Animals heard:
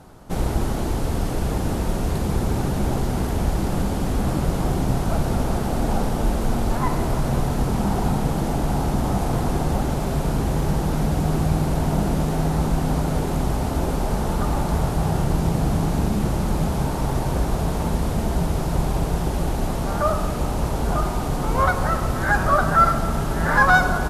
Canada Goose